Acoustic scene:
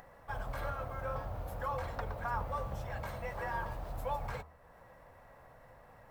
car